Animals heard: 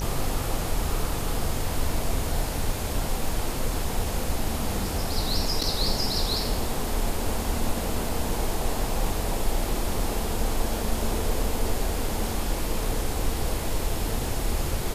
Common Yellowthroat